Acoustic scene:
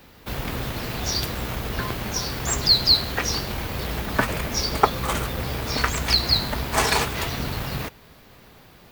park